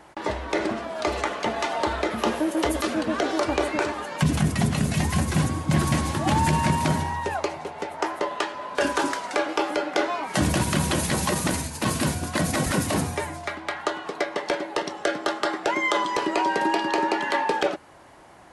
street carnival 2
street carnival music